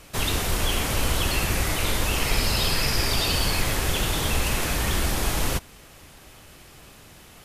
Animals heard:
Black-headed Grosbeak, Orange-crowned Warbler